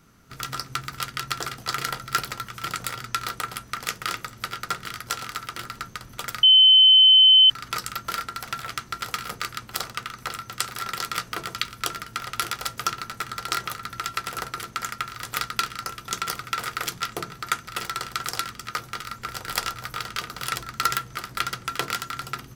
Rain Gutter Downspout
Water running down a gutter downspout hitting the bottom.
Recorded with a Zoom H2.
drops, rain